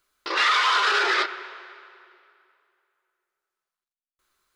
Monster Growl
A demon see's you
ambient, boss, creepy, dark, demon, end-boss, growl, hell, horror, monster, nintendo, sega, video-game